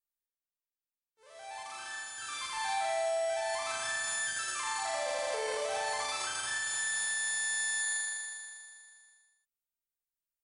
Logotype, Nostalgic
nostalgic, logotype, intro, Freesound15Years, documentary, game, logo, outro, outroduction, introduction